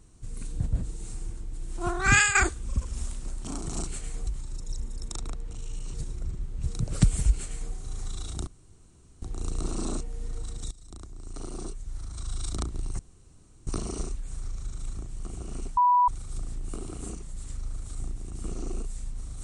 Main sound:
cat meow